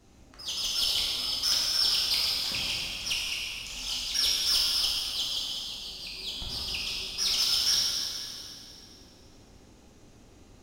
pollitos chiken lillttle bird ken
Grabacion de unos pollitos recien nacidos en su corral
birds, chiken, ken, little, poliitos